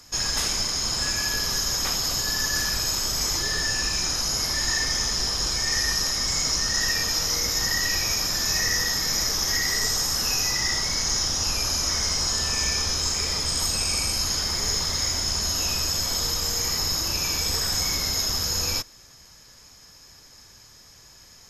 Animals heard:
Amazonian Motmot, Hauxwell's Thrush, Little Tinamou, unidentified bird